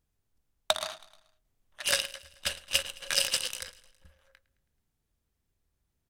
So my doctor prescribed me an awesome bottle of penicillin. I recorded myself picking it up, shaking it, and dropping a single pill. Extract what you wish from it.